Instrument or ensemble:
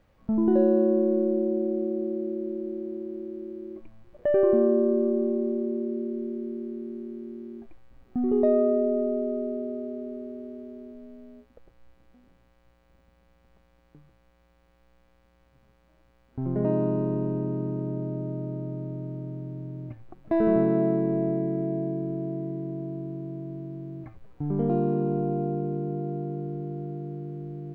electric guitar